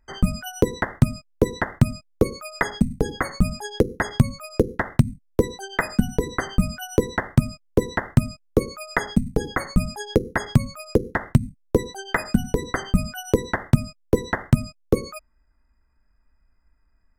electronic loop chiptune background game